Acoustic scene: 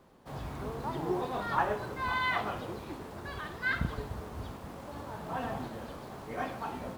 residential area